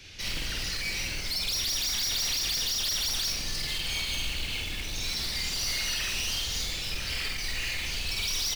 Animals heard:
Hawaii Amakihi, Iiwi, Omao